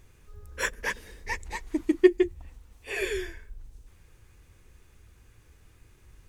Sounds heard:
giggle, laughter, human voice